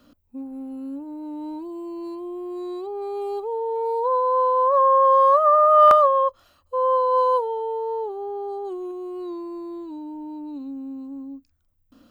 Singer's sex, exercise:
female, scales